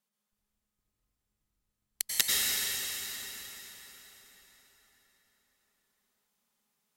cocking dragoon
Audio of a dragoon pistol being cocked. It was probably an Italian copy of an American-made unit. May require some trimming and buffing. I think I recorded this with an AKG Perception 200 using Cool Edit -- and I did it to get my room-mate to leave (after we recorded the sounds of several of his guns and a sword .